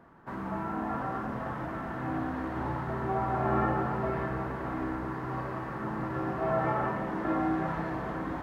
Church Bells, Borgweg, Hamburg, Germany 25th December Christmas
Church bells recorded with Zoom H-1 in Borgweg, Hamburg, Germany in 25th of December 2013.
bell, bells, borgweg, cathedral, christmas, church, church-bell, church-bells, clanging, deutschland, dome, germany, hamburg, ringing